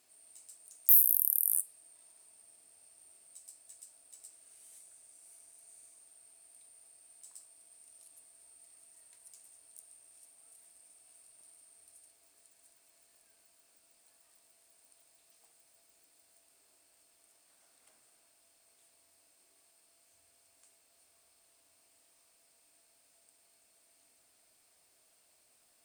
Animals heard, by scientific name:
Isophya longicaudata